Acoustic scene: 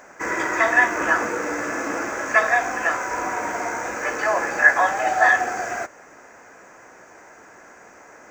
subway